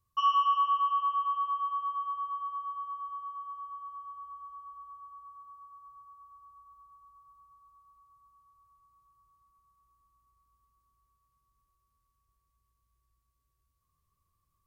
University of North Texas Gamelan Bwana Kumala Pemadé recording 18. Recorded in 2006.